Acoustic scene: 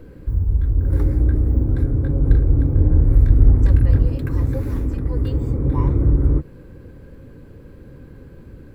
car